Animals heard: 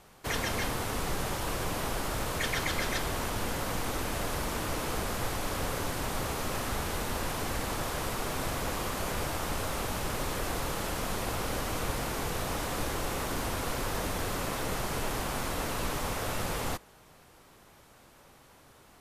Steller's Jay